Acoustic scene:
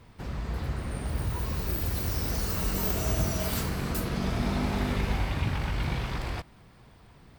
street